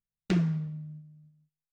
tom classic 1
a dw tom set recorded with a Shure SM57 mic
on WaveLab added 2 harmonic sets 2 time [one harmonic set of two is consisted of one octave up and after 3 ms two octaves up but at a lower volume] are added after 7 ms from the attack maximum peak and again a bit lower after 12 ms from the latter double harmonic.
Very classic tom harmonics for toms. A must have mainstream.
drumkit, tom, drum, tom-tom